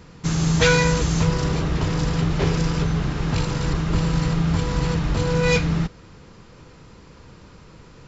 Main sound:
slide rail